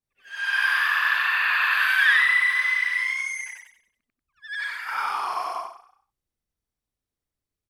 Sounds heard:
screech, screaming, human voice